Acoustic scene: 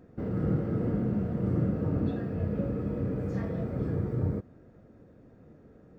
subway